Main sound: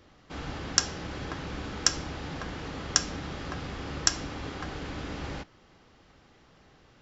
valve